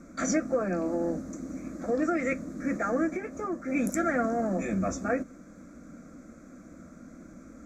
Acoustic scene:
car